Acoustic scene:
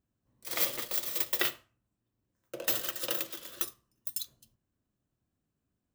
kitchen